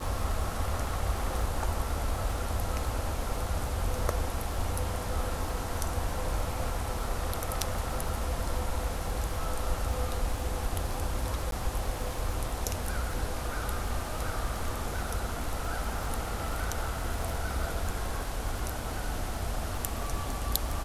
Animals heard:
American Crow, Canada Goose